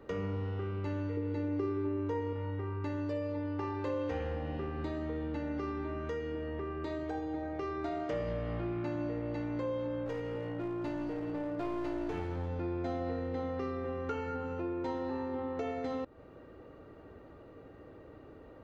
Emotional Piano
emotional-piano, drama, emotional, awesome, piano